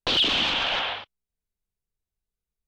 A ricochet sound.
ricochet, shot, noise